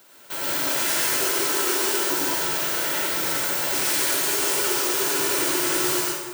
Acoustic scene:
restroom